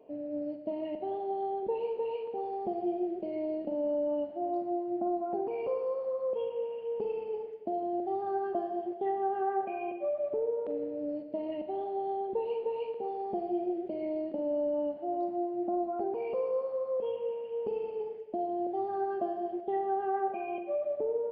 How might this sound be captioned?
Blip Female Vocal Chops
My 100th sound :). New vocal chops, sung by me and edited together. Rather low quality sounding, but that's on purpose. Slight reverb and EQ.
female, voice